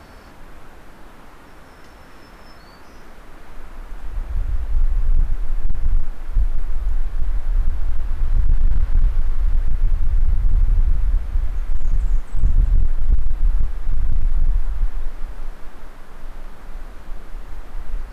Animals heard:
Black-throated Green Warbler, Blackburnian Warbler